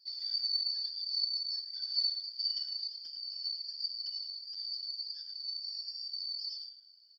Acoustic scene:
car